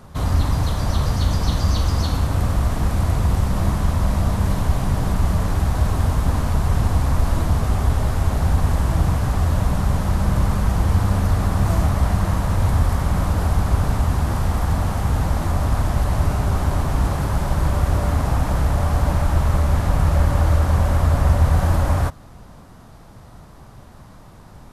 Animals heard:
Ovenbird